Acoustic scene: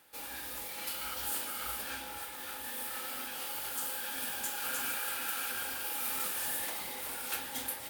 restroom